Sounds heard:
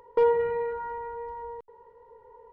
piano, keyboard (musical), musical instrument, music